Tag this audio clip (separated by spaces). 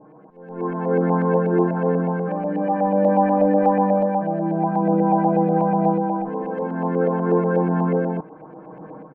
strings synth electronica